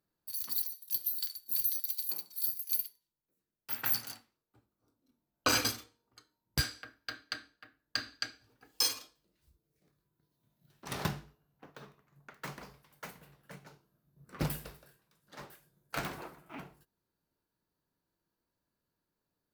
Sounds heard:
cutlery dishes, footsteps, keychain, window open close